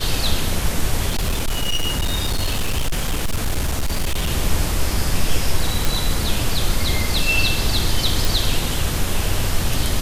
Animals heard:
Black-throated Green Warbler, Hermit Thrush, Ovenbird